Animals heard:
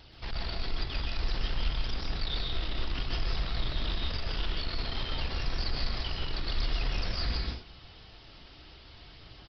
Eurasian Skylark